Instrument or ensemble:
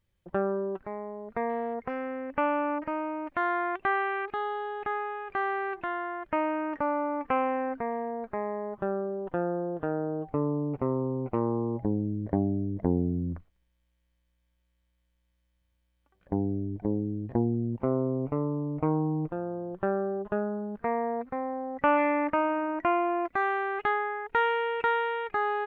electric guitar